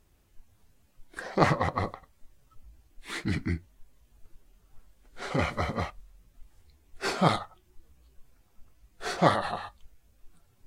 Voice Request #2b - Laughing (Low)
laughing, low, male, request